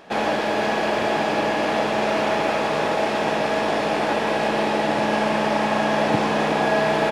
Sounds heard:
truck, motor vehicle (road), vehicle